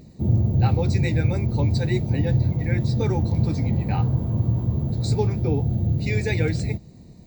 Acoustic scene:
car